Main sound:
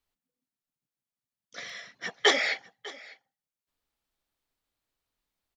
sneeze